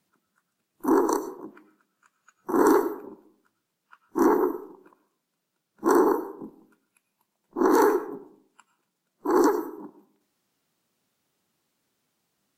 Loud bunny rabbit snoring
Courtesy of my little boy bunny, Phoenix! (He's currently fighting a sinus infection; normally you can't hear bunnies snore like this. In fact, if you DO hear your rabbit making sounds like this, you should take them to a vet ASAP.)
Recorded for the visual novelette, Francy Droo 2.
breathing, bunny, loud, rabbit, respiratory, rest, resting, sinus-infection, sleep, sleeping, snore, snoring